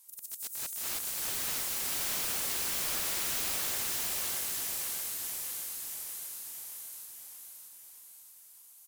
spin out
sweep, spot, fx